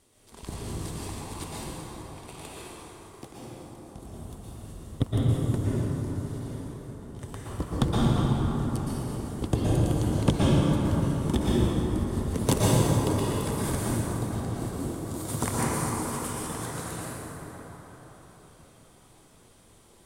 extracting an item out of a small cardboard box with microphone inside the box